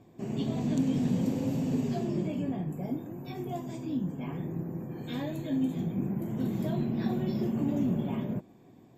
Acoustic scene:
bus